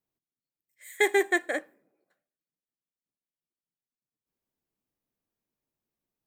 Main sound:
laughter